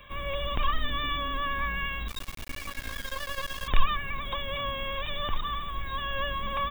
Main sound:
mosquito